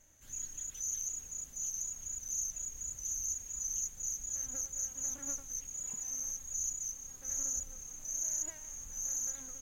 Kamira Atmos
Kamira is a special place to Warlpiri people. This is a recording made one afternoon.
An MS stereo recording done with a sennheiser MKH416 paired with a MKH 30 into a Zoom H4n
nature, birds, soundscape, ambient, ambience, australian, Australia, australian-outback, ambiance, atmos, bird, atmosphere, field-recording, insects